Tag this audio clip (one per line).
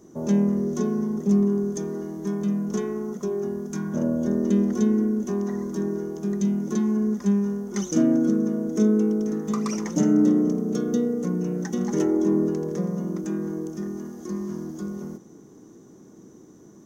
Indie-folk
loop
percussion
rock